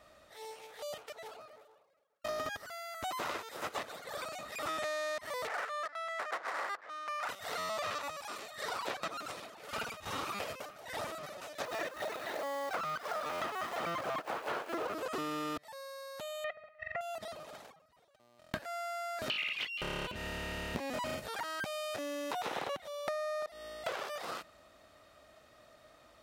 02 My cousin playing with our Mon0tendo walkie talkie
My cousin playing with a Nintendo-unit that sounds like a walkie-talkie.
silly, noise, glitch, useless, mangled, noise-dub, nifty